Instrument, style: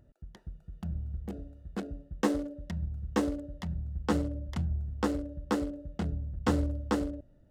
drum kit, punk